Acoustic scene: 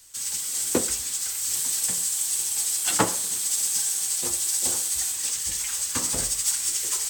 kitchen